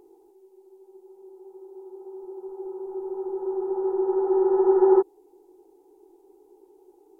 This was the sound of sombody yelling after I reversed it and added reverb to it and reversed it again. Made with Audacity.